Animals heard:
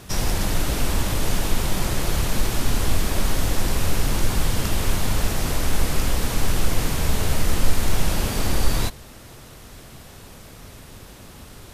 Black-throated Green Warbler